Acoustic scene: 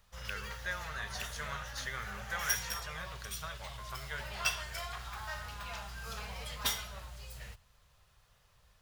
restaurant